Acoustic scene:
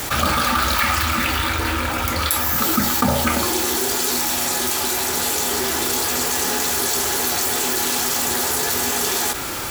restroom